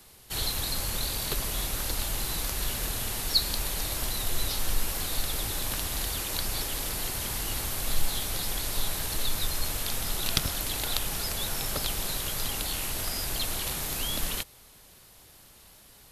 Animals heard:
Eurasian Skylark, Hawaii Amakihi